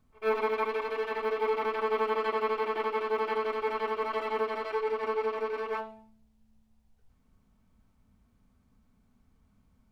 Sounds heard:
bowed string instrument, musical instrument, music